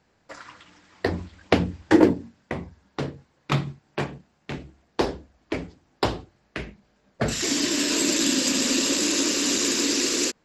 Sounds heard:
footsteps, running water, toilet flushing